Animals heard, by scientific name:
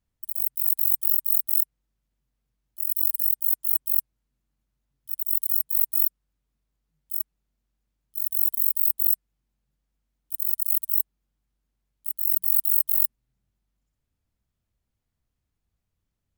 Bicolorana bicolor